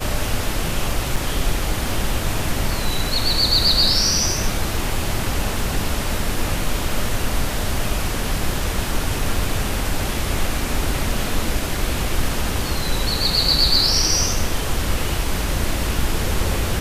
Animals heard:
Black-throated Blue Warbler